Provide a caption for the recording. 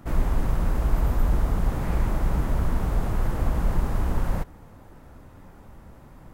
0047 Quite street birds and some cars
Quiet street, birds, some cars and trucks, some people
20120116
cars, korea, seoul, traffic, truck, voice